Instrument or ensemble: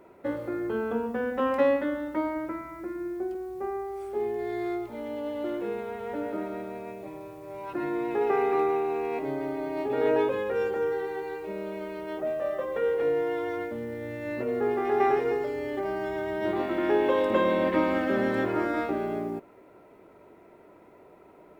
accompanied violin